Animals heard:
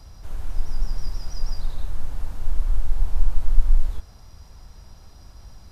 Blue-headed Vireo, Yellow-rumped Warbler